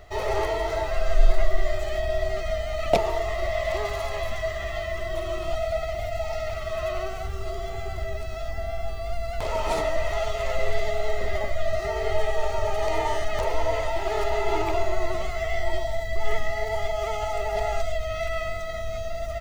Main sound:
mosquito